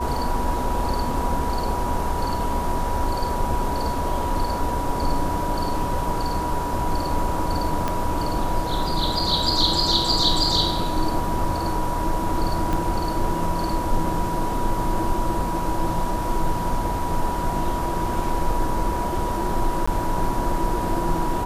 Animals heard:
Ovenbird